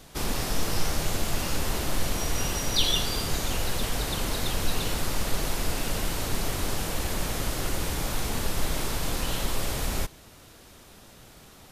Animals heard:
Black-throated Green Warbler, Blue-headed Vireo, Northern Parula, Ovenbird, Red-eyed Vireo